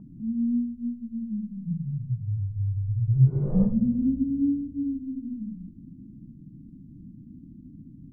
Weird wobbling synth noise
creepy, experimental, noise, odd, scary, sinister, strange, synth, voice, weird, wobbling